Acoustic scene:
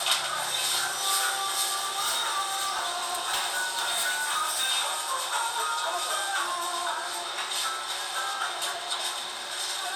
crowded indoor